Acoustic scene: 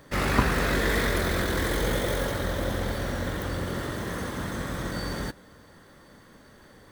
residential area